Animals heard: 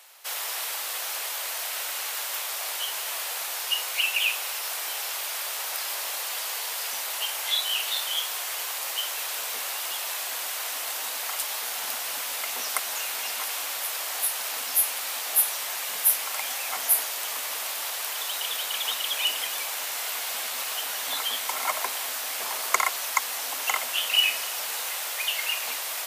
Common Bulbul